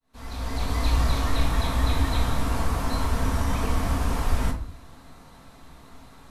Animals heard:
Northern Cardinal